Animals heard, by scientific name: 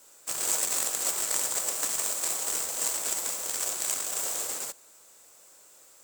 Platycleis albopunctata